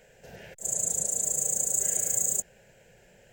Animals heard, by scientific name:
Tettigonia cantans